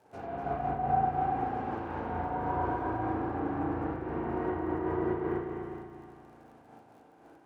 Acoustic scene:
subway